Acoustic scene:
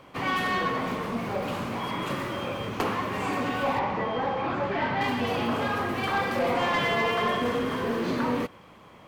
subway station